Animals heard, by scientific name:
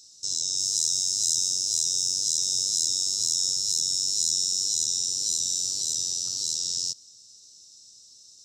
Megatibicen dealbatus